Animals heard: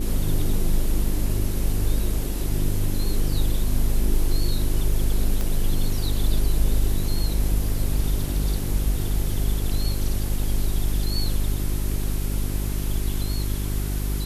Warbling White-eye